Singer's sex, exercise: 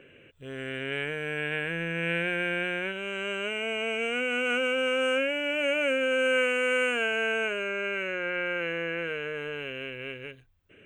male, scales